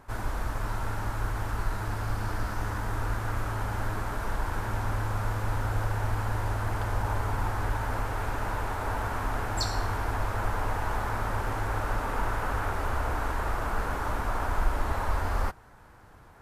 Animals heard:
Black-throated Blue Warbler